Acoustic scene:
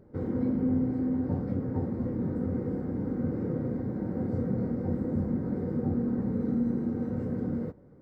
subway